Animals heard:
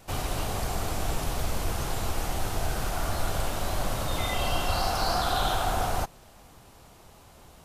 Mourning Warbler, Wood Thrush